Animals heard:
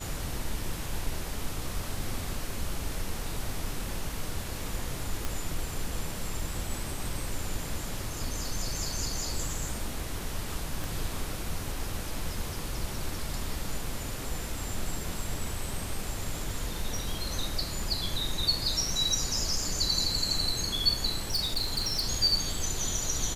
Blackburnian Warbler, Golden-crowned Kinglet, Nashville Warbler, Winter Wren